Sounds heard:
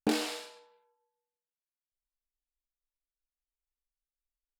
snare drum, drum, percussion, musical instrument, music